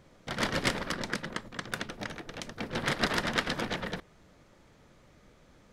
flag flap 1
Flag flapping in the wind
flag, flapping, wind